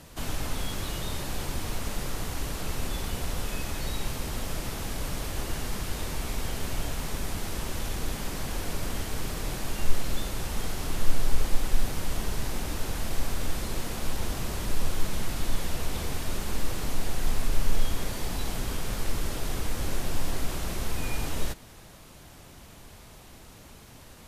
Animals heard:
Hermit Thrush